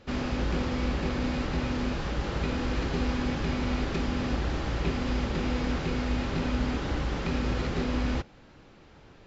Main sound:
slide rail